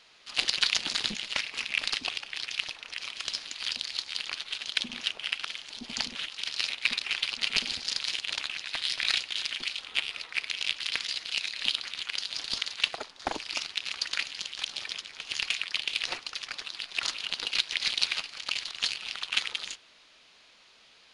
Crujido Papel
Field recording of paper noises